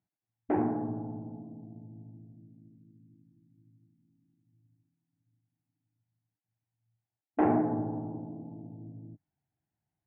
timpano, 71 cm diameter, tuned approximately to A.
played with a yarn mallet, about 1/4 of the distance from the center to the edge of the drum head (nearer the center).
drum, drums, timpani, flickr, percussion